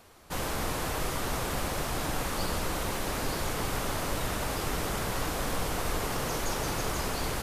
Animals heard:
Dusky Flycatcher, Wilson's Warbler